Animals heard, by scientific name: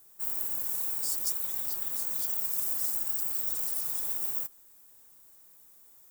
Conocephalus fuscus